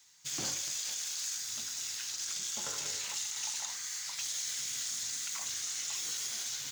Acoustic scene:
kitchen